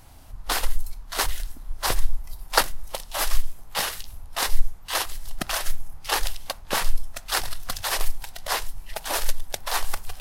Footsteps, Snow, A
Raw audio of footsteps in a thin layer of snow-topped grass.
An example of how you might credit is by putting this in the description/credits:
The sound was recorded using a "H1 Zoom recorder" on 13th January 2017.